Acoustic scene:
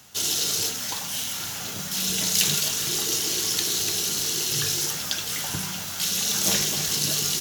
restroom